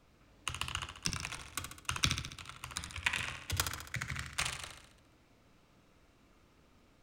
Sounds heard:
keyboard typing